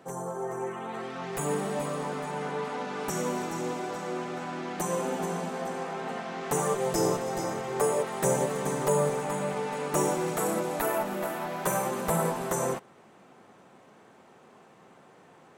Dance loop for house or trance songs Idk.